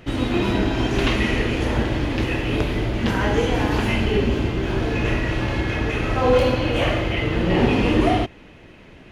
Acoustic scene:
subway station